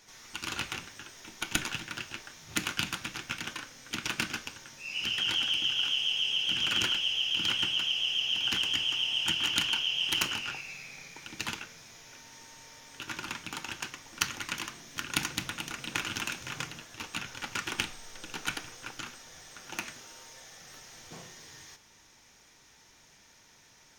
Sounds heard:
bell ringing, keyboard typing, vacuum cleaner